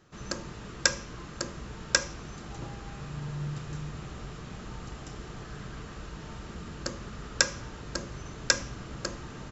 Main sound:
valve